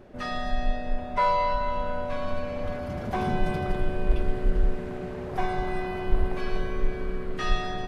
bell tower(isolated)
A quick recording of the bell tower chiming on the hour at Ball State University (added by AJH)
ball, state, bsu, university, bell, tower